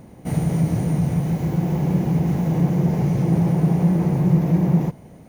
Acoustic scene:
subway